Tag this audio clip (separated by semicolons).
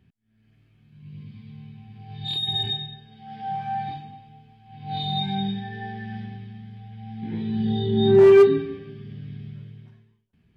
feedback; guitar